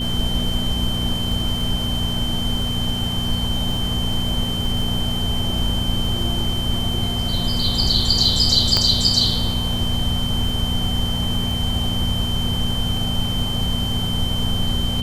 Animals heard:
Hermit Thrush, Ovenbird